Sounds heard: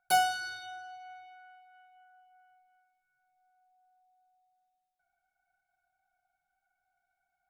keyboard (musical), musical instrument, music